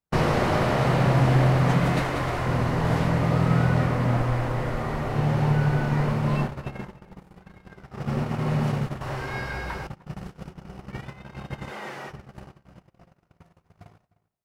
Garbage truck passing with ambient noise
Garbage truck passing on the street with thumping metal noise, ambient noise, car honking and people talking. Recorded with Zoom H1.
Caminhão de lixo passando na rua com barulho de metal batendo, ruído ambiente, carro buzinando e pessoas falando. Gravado com Zoom H1
engine, rubbish, banging, truck, slamming, metal, garbage